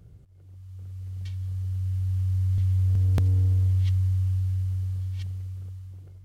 I tried to create a perfect sweep, but it was harder than I expected. There is an annoying little damage in the middle. A good exercise for a sound nerd to repair.